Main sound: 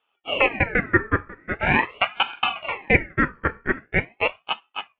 laughter